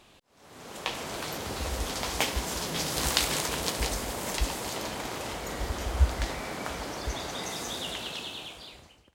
Cyclist in forest
This cyclist happened to ride through during an athmosphere-recording...
field-recording, forest, birds, wind, Cyclist, nature